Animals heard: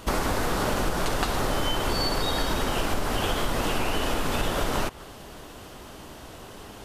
Hermit Thrush, Scarlet Tanager